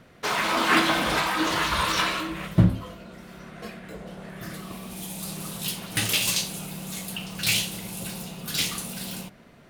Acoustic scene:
restroom